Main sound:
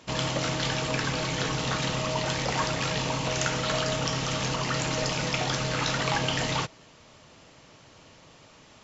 pump